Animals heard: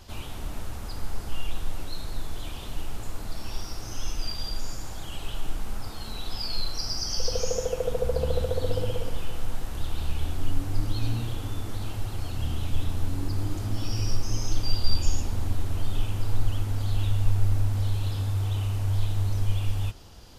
Black-throated Blue Warbler, Black-throated Green Warbler, Eastern Wood pewee, Pileated Woodpecker, Red-eyed Vireo